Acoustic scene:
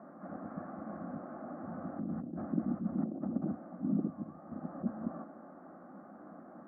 residential area